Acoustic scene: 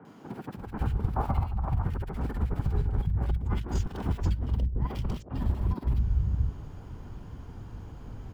car